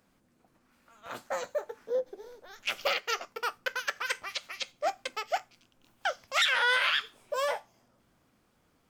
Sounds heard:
laughter, human voice